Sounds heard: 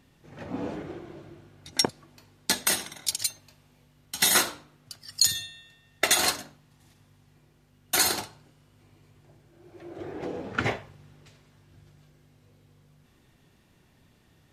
cutlery dishes, wardrobe drawer open close